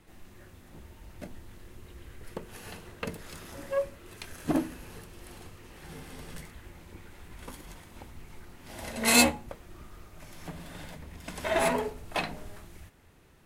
old window01
window, cracking, vintage, metal